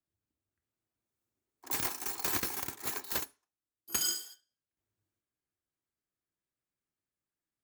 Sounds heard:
cutlery dishes